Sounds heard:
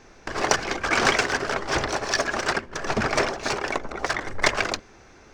rattle